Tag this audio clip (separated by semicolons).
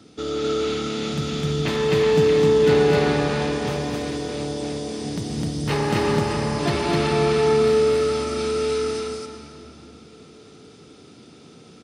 ambient; artificial; dark; divine; dreamy; drone; evolving; experimental; film; freaky; horror; multisample; pad; reaktor; scary; smooth; soundscape; space; synth; wave